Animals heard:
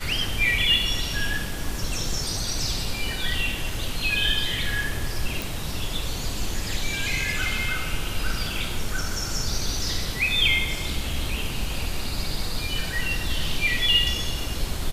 American Crow, Black-and-white Warbler, Chestnut-sided Warbler, Pine Warbler, Red-eyed Vireo, Rose-breasted Grosbeak, Unknown, Wood Thrush